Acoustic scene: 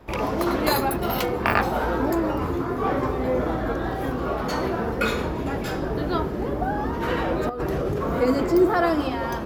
restaurant